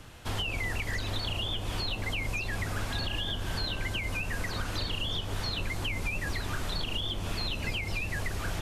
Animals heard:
Spotted Morning-Thrush